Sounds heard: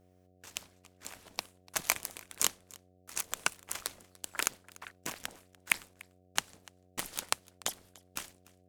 crack